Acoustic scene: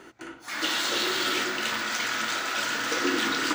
restroom